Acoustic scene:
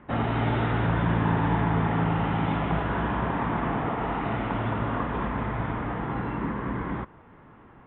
residential area